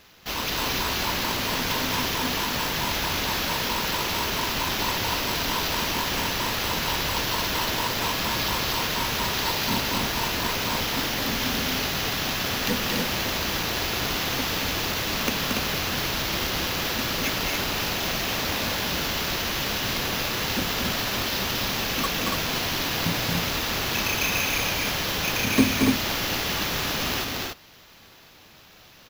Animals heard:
Black-throated Barbet